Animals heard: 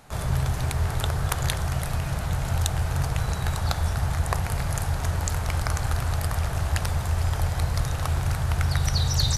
Black-capped Chickadee, Ovenbird